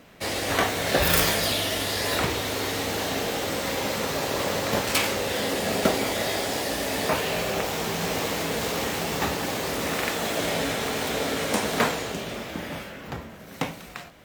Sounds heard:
footsteps, vacuum cleaner